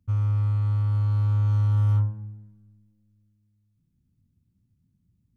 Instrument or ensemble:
contrabass